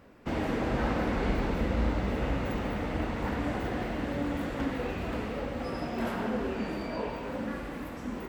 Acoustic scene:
subway station